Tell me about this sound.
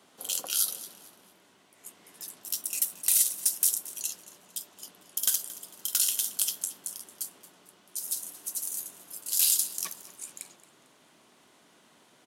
The sound of small stones
small, sound